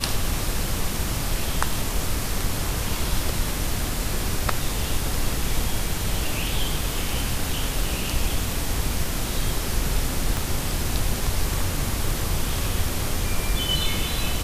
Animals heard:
Hermit Thrush, Scarlet Tanager